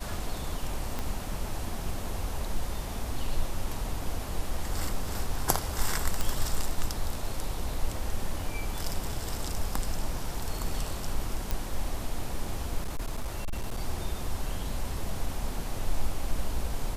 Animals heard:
Black-throated Green Warbler, Blue-headed Vireo, Hermit Thrush